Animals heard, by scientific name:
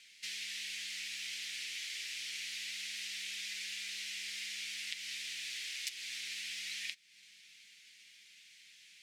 Poecilimon zwicki